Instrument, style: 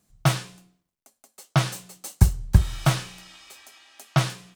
drum kit, hiphop